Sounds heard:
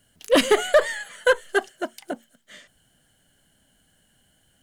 giggle, laughter, human voice